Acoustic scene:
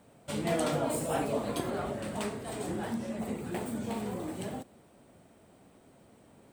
restaurant